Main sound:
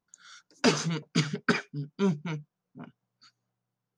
throat clearing